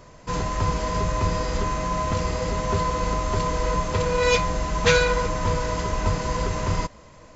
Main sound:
slide rail